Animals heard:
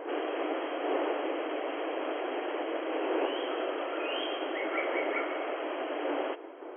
Northern Cardinal